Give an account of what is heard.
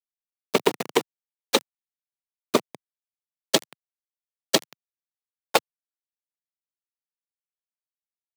Rifle Bullet Shots in Afghanistan [RHdOtB0cTus]
Gun shots by modern armed soldiers.
Note that while the video uploader may not be a soldier, the video material was made by an US Army soldier during duty.
burst, military, target, arms, m16, bursting, firefight, bullet, projectile, pistol, fire, gun, shooting, rifle, bullets, armed, targeting